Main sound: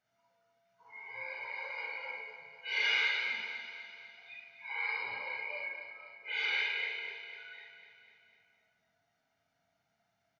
sigh